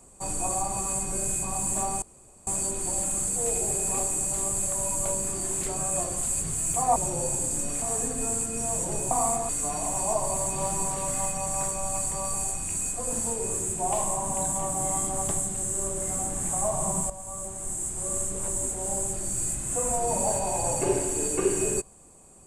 Recorded at Gakwonsa Temple, a Buddhist Temple in Cheonan, South Korea. The recording was made standing outside as monks chanted in the temple. The sound of cicadas can also be heard.